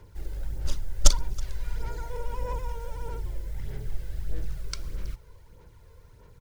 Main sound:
mosquito